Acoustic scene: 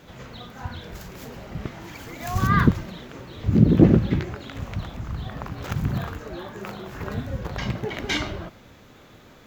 park